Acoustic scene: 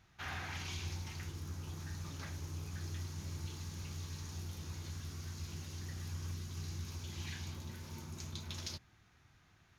restroom